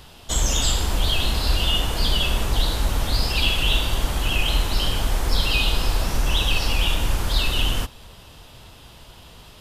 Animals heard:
Black-and-white Warbler, Northern Parula, Red-eyed Vireo